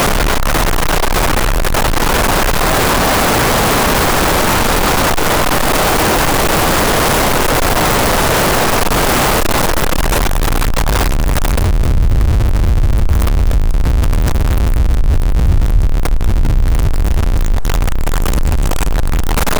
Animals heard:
Golden-crowned Kinglet